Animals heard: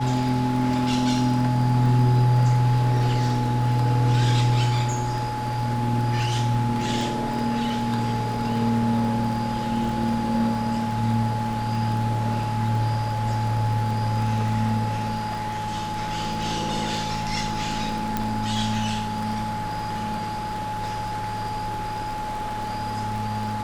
Crimson-fronted Parakeet